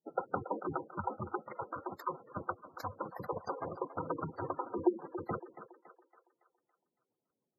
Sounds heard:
keyboard typing